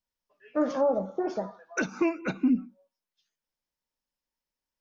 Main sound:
cough